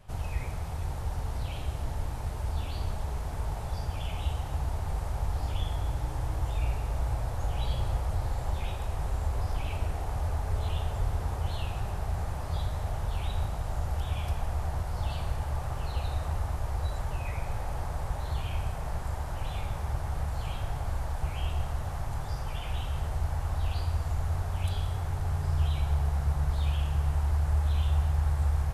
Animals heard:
Red-eyed Vireo